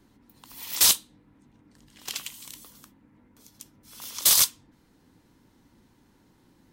Tape Measure Sounds
spring, Measure, flick, Tape, metalic, crash, smack